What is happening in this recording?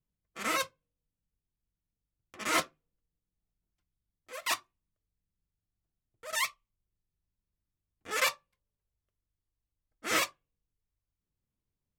Recorded as part of a collection of sounds created by manipulating a balloon.